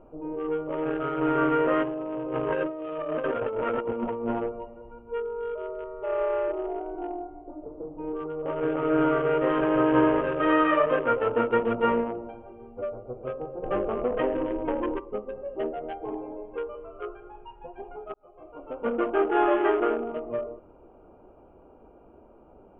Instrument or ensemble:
wind octet